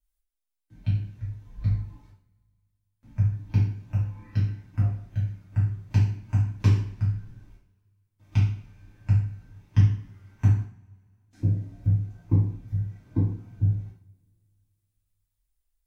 dh footsteps collection
Tapped my finger against my desk (it's wood) to make this sound.